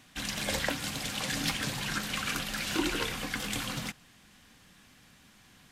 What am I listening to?
Wash hands
People wash the hands at the faucet.
Faucet, Hands, Wash